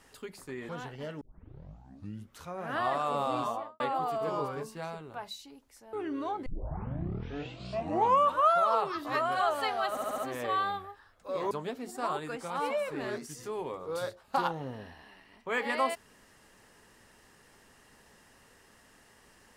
Interior vocal (French) ambiences: party on!
interior, party, localization-assets, vocal-ambiences, walla